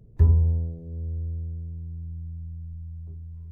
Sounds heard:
bowed string instrument, musical instrument, music